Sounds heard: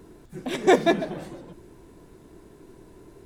laughter, human voice